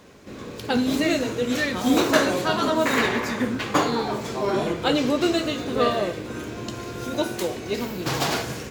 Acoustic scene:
restaurant